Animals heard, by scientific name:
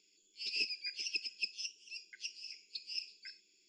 Dendropsophus minutus, Dendropsophus nanus, Physalaemus albonotatus, Pithecopus azureus